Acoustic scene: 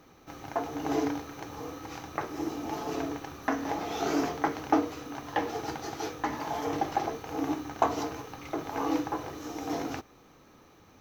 kitchen